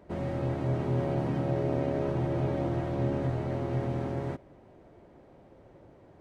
Angry Drone 5
An ambient track that sounds a bit angry. Can be cut down to fit whatever length needed, and is simple enough that a looping point could likely be found fairly easily if needed longer.